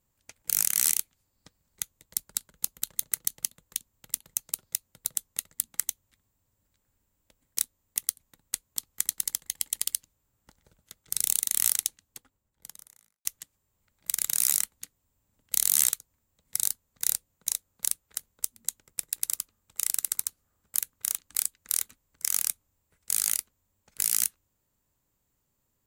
Small Mechanism, Switch, Stretch,Manual Servo, Plastic Ratchet.